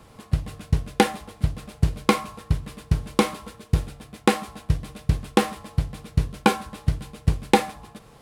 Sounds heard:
drum, drum kit, percussion, musical instrument, music